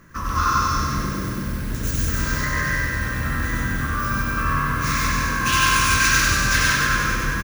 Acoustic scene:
elevator